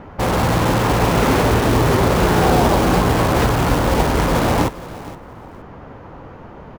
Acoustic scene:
street